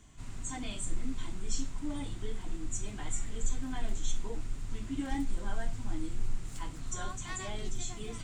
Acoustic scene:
bus